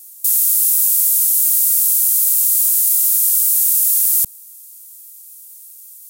Four Seconds Of Perfect White Noise
Exactly four seconds of absolutely flawless, clean white noise. Made in Sylenth1 in FL Studio 20.
ambiance, ambience, ambient, atmos, atmosphere, atmospheric, background, background-sound, brown, brown-noise, drone, fx, general-noise, noise, perfect, pink, pink-noise, sfx, soundscape, special, white, white-noise